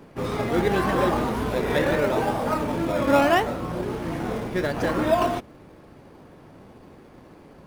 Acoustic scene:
restaurant